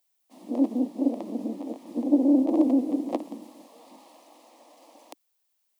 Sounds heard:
wind